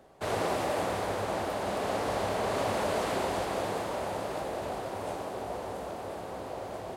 Wind medium to strong gusts in remote countryside (France)
Low mountain wind in secluded location in South of France at night, gusts of wind, almost no other noise, quite clean. A few drops of rain lightly audible.
Recorded with Tascam DR-40 internal microphones
mountain, windy, wind-howling, wind, howling, gusts